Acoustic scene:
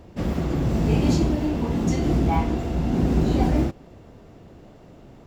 subway